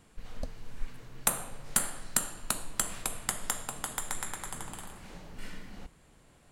ping pong ball bouncing